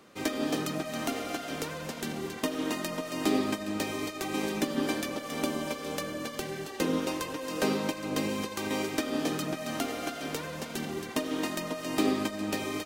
Cool Chill Beat Loop
A short chill loop I made in garageband on my ipod. thought it turned out pretty well.